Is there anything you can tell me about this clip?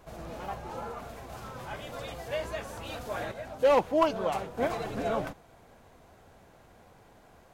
Longitude: -38.96429747
Latitude: -12.60137308
Elevação: 9 m
Local: Feira Livre em Frente a Igreja do Remédio
Bairro: Centro
Data: 10\jun\2016
Hora: 09:41 PM
Descrição: Pessoas vendendo e comprando mercadorias
Recorder: Sony D50
Tags (palavras-chave): Cachoeira Feira Livre
Duração: 01:48
Recorded by: Gilmário e Wesley